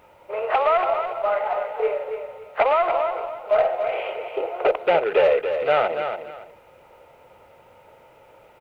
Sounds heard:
telephone, alarm